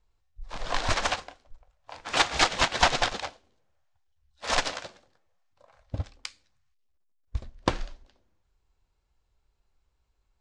cornflakes package rustle shake fall
flakes package, shaking, rustle, fall
cornflakes, fall, flakes, food, package, shake